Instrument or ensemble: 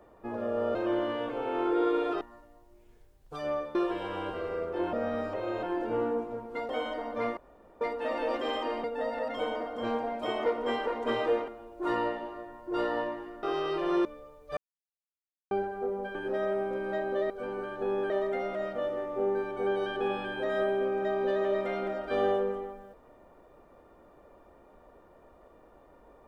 wind octet